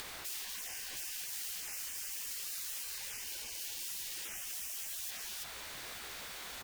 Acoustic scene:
park